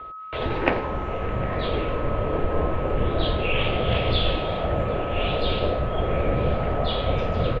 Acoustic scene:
park